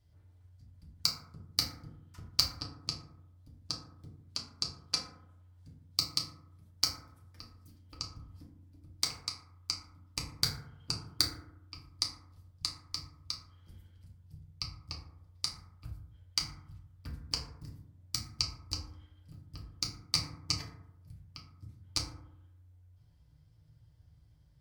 Tapping mini-mag flashlight on palm and fingers
Tapping a mini-mag flashlight into my palm and fingers
Tapping, hand, palm